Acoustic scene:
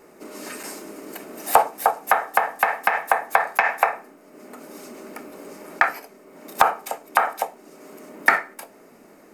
kitchen